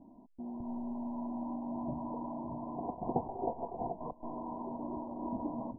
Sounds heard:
cutlery dishes, microwave, running water